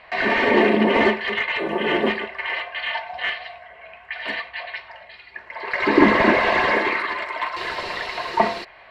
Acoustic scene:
restroom